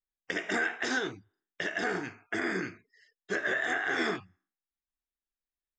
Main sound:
throat clearing